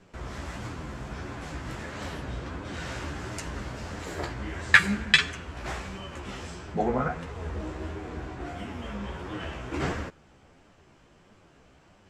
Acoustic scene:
restaurant